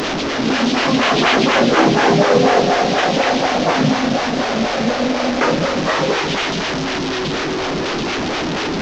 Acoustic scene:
elevator